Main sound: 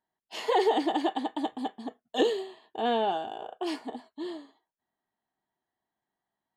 laughter